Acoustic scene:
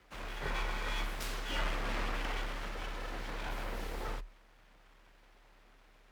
crowded indoor